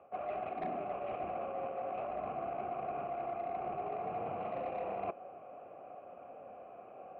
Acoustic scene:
bus